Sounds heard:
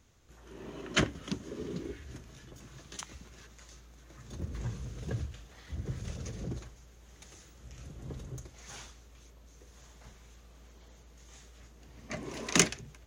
wardrobe drawer open close